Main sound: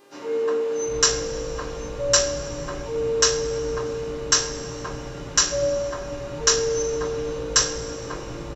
valve